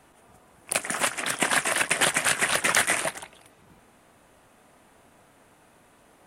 Liquid bottle shaking short
Liquid shaking sound
water, Liquid